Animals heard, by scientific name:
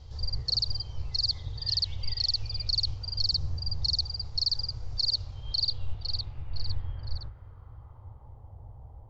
Gryllus campestris